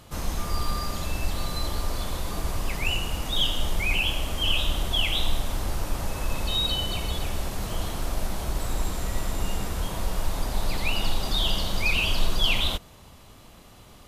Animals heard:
Black-capped Chickadee, Black-throated Green Warbler, Hermit Thrush, Ovenbird, Scarlet Tanager